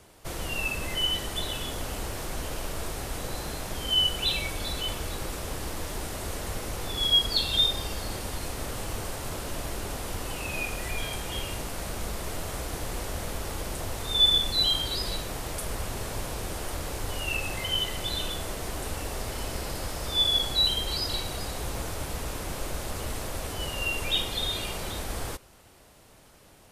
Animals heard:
Hermit Thrush, Orange-crowned Warbler